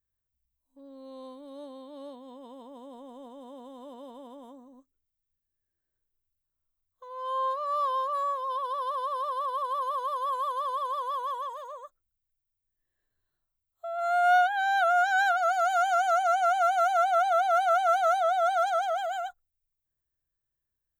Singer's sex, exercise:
female, long tones